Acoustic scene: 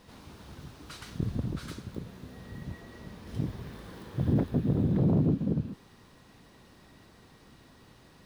residential area